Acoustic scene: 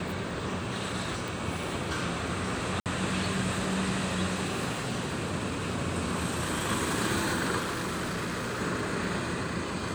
residential area